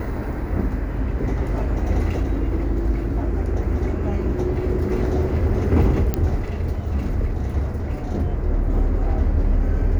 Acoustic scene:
bus